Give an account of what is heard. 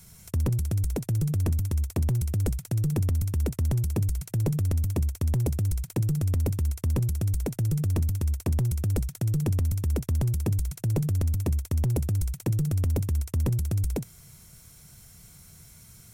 Loop created in NI Reaktor
loop, reaktor, glitch